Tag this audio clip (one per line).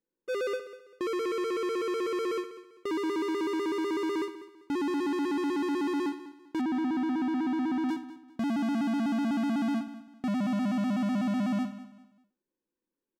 phone
game
movie
synth
telephone
ringing